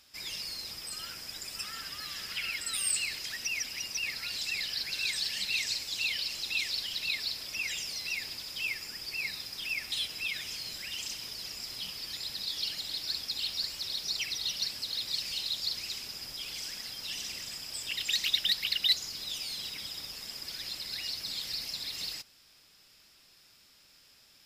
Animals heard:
Black-backed Puffback, Common Bulbul, Red-faced Crombec, Rufous Chatterer, Southern Black-Flycatcher